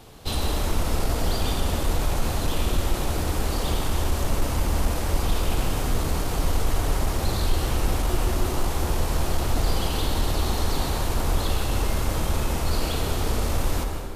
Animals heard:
Hermit Thrush, Ovenbird, Red-eyed Vireo